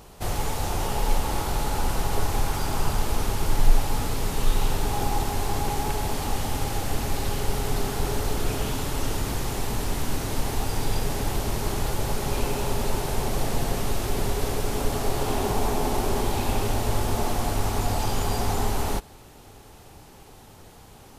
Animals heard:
Blackburnian Warbler, Red-eyed Vireo